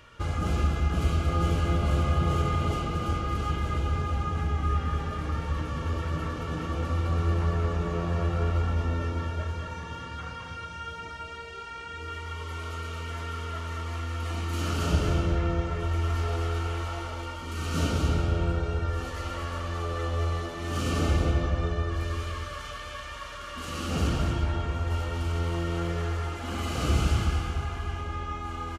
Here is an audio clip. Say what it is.
BR 075v2 Himalaya BuddhistMonks
In this file, you’re located in a Himalayan monastery, and you can hear Buddhist monks praying, chanting, playing drums, horns and bells.
Recorded in September 2007, with a Boss Micro BR.
ambience, atmosphere, bells, buddhism, Buddhist, chanting, drums, Field-recording, Himalaya, horns, India, mantra, monastery, monks, pagoda, prayer, soundscape, temple, Tibet, Tibetan, voices